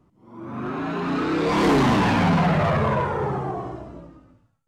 ship flyby 2
Starship flying by. made in fl studio.
sci-fi, spaceship, whoosh